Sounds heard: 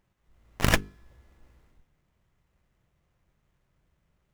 camera, mechanisms